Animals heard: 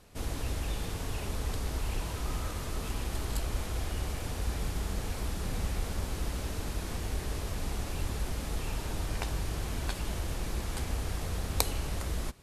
Red-eyed Vireo